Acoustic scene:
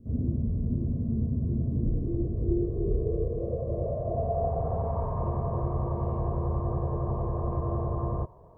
car